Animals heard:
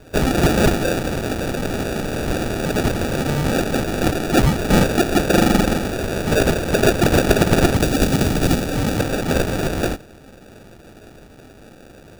Fox Sparrow, Mountain Chickadee, Steller's Jay, Western Tanager